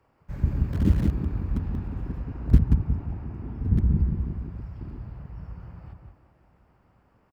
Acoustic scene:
street